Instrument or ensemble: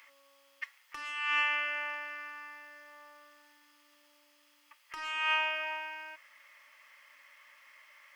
electric guitar